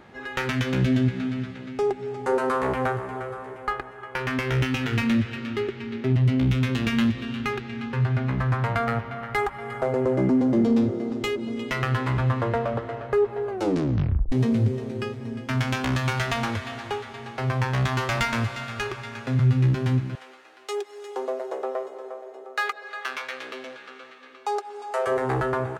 Nice full spectrum sound for electronic music made in ablton
ableton, ambient, electronic, space, sylenth